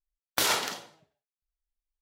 .22 caliber rifle shot.